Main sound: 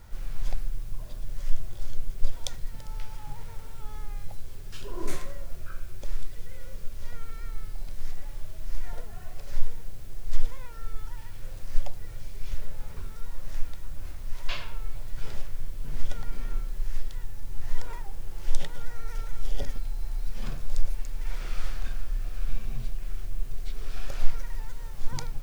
mosquito